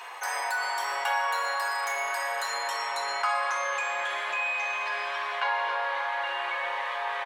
A polychord phase created in Bitwig using third party effects and plugins